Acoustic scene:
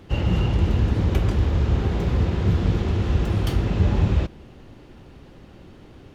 subway